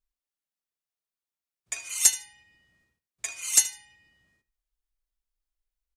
metal scrape02
Knife, Metal, Scrape, Sharp, Sword